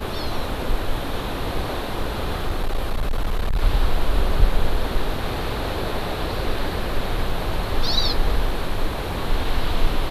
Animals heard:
Hawaii Amakihi